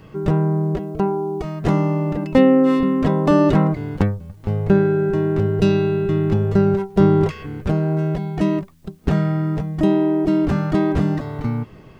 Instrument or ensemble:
acoustic guitar